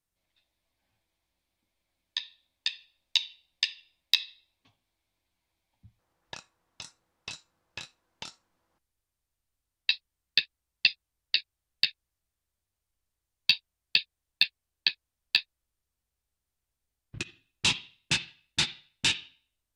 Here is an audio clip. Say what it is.
processed sticks
Various processed hits from Zildjian drum sticks that came with Rock Band. Recorded through a Digitech RP 100. Various effect settings.